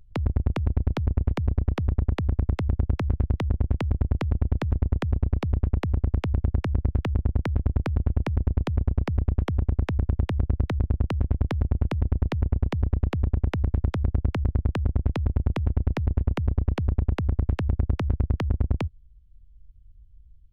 Kick + Bass = 148 bpm ( C )
bass, kick, psy, psytrance